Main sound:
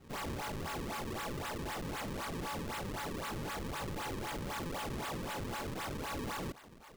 fan